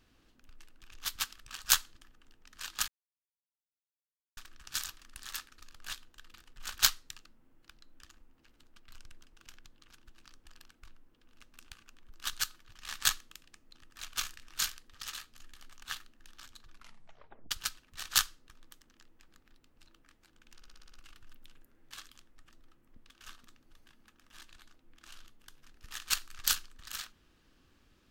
Me doing a quick solve of a 4x4x4 Cube
Crunch, Puzzel, Rubiks